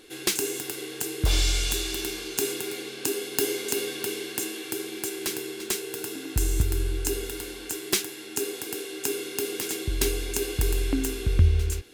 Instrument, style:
drum kit, jazz